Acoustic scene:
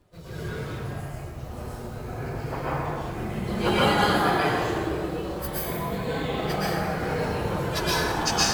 crowded indoor